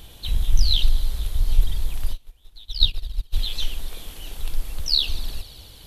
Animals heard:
Eurasian Skylark